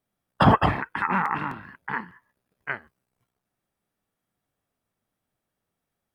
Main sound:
throat clearing